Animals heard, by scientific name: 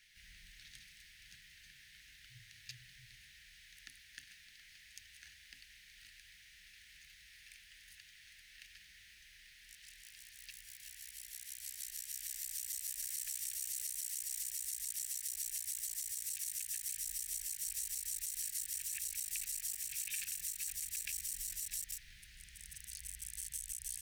Gomphocerippus rufus